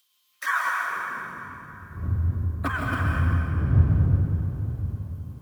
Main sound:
cough